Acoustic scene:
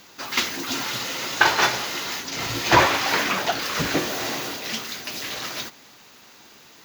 kitchen